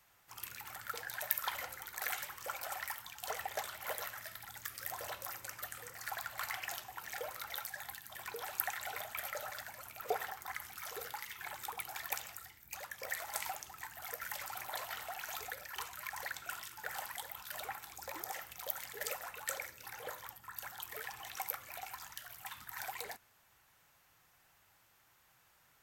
Water babbling1
60 sec recording .... lower volume so some bird chirps are in there as well.
water, lapping, gurgling, babbling